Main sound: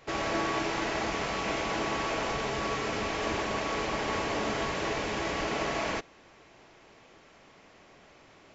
fan